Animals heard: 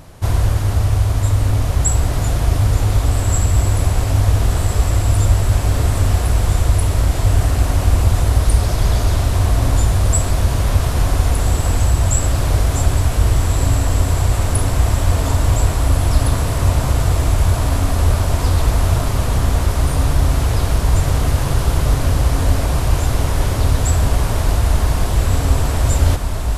Black-capped Chickadee